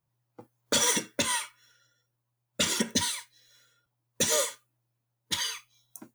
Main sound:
cough